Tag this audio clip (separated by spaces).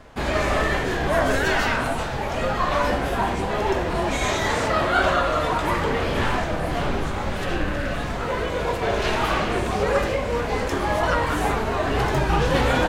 Animals chatting deck dining dishes Farm-yard jolly Livestock OWI Peaceful people plates play Play-ground silverware